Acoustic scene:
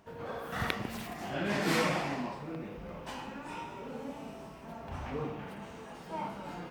crowded indoor